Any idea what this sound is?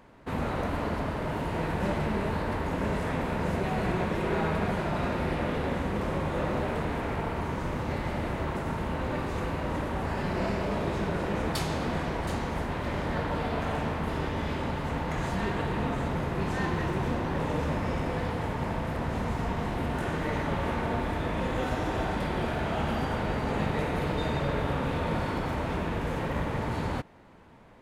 Train Station Atmosphere
Valencia's North Station atmosphere at noon.